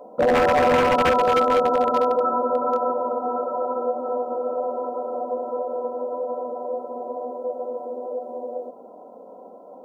KFA18 100BPM
A collection of pads and atmospheres created with an H4N Zoom Recorder and Ableton Live
spacey, electronica, pad, far, chillwave, euphoric, ambience, distance, melodic, atmospheric, warm, calm, polyphonic, chillout, soft